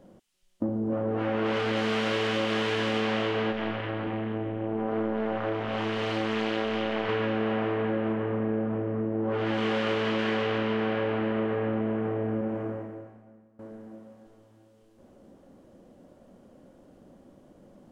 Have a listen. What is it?
analogue synth sweep A5
analogue-synth, sweep, sweeping, synthetisizer